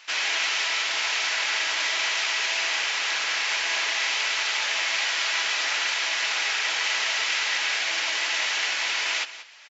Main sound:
fan